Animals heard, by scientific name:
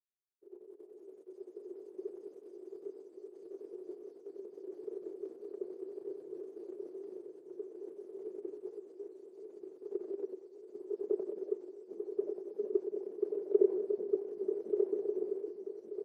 Tettigonia viridissima